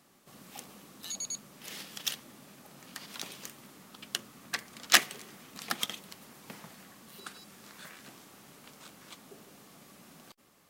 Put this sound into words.
MySounds GWAEtoy Doorunlocking
field, recording